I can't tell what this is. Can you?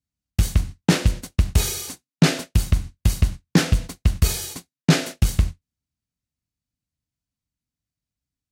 Drumloop with fx processing